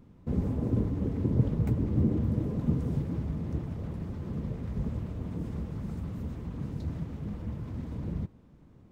thunder recorded whilst inside my house